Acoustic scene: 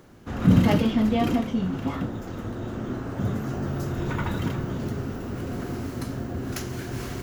bus